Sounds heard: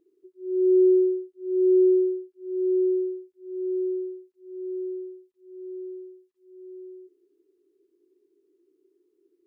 glass